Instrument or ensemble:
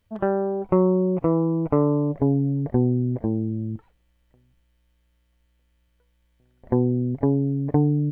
electric guitar